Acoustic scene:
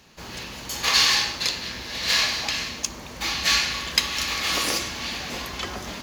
restaurant